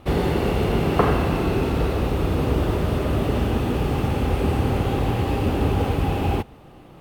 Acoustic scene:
subway station